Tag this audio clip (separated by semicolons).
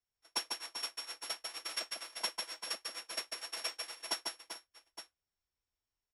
beat; drum; drum-loop; groovy; hit; improvised; loop; one; percs; percussion; shot; techno